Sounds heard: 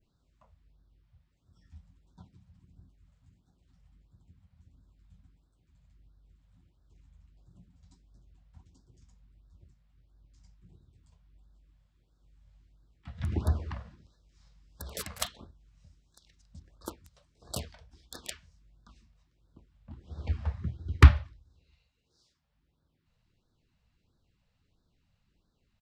keyboard typing, wardrobe drawer open close